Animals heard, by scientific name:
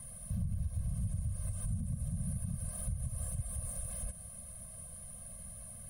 Glaucopsaltria viridis